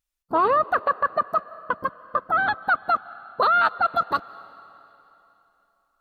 chicken sound - clucking
imitation of chicken clucking